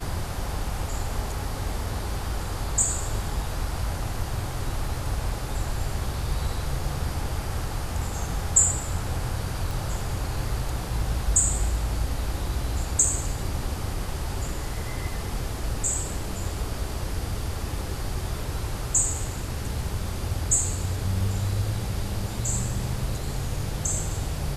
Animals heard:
unidentified bird